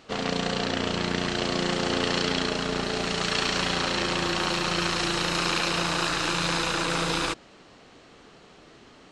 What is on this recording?
Police helicopter and a dozen cop cars, including a K-9 unit searching the hood, recorded with DS-40 and edited in Wavosaur. From a closer perspective after chopper patrol pattern moves south.